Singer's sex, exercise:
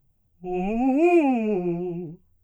male, arpeggios